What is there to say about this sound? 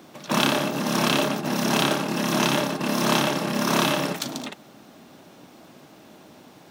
Broken printer, stalled machine
Broken printer trying to print
broken, error, fax, jammed, machine, printer, stalled